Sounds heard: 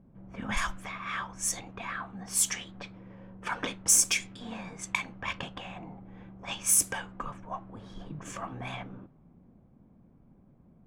whispering, human voice